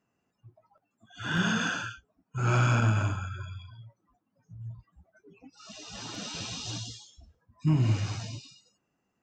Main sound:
sigh